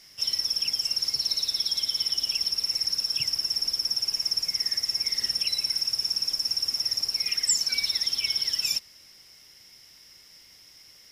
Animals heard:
Red-backed Scrub-Robin